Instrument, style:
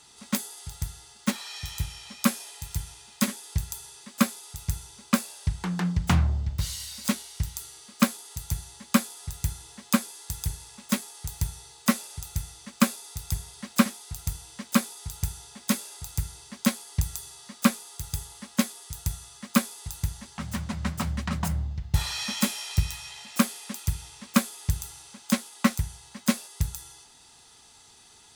drum kit, rock